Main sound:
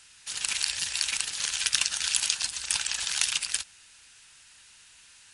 fire